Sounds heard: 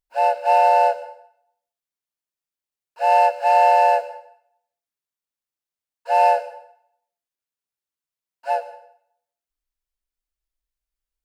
train, rail transport, vehicle